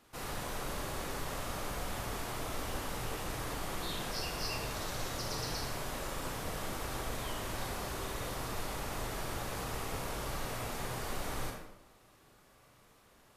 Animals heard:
Fox Sparrow